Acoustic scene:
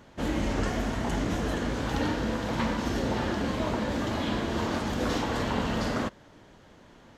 crowded indoor